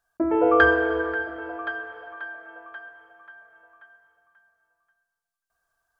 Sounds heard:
piano, keyboard (musical), musical instrument, music